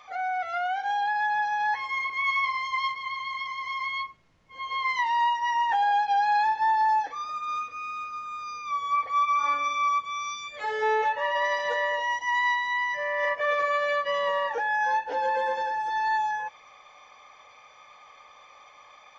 Voli playing 1
Small clip used in a play, where viol was played off stage